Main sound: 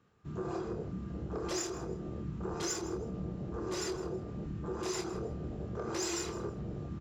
slide rail